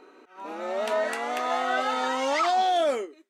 VOCAL CRESCENDO 02
This sample pack contains people making jolly noises for a "party track" which was part of a cheerful, upbeat record. Original tempo was 129BPM. This is a vocal crescendo.
female, male, party, shots, vocals